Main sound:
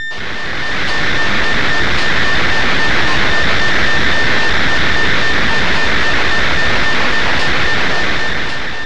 valve